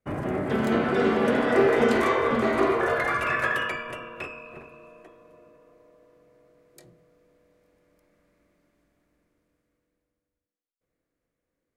Detuned Piano Upwards 8
A whole bunch of broken piano sounds recorded with Zoom H4n